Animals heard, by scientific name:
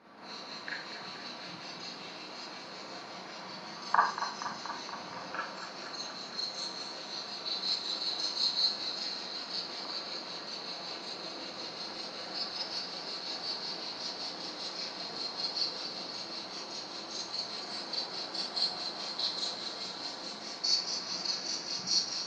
Cicada orni